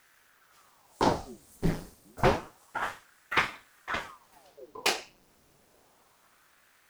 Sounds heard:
footsteps, light switch